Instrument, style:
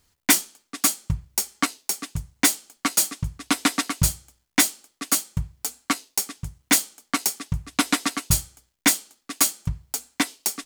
drum kit, funk